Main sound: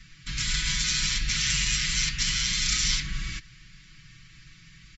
slide rail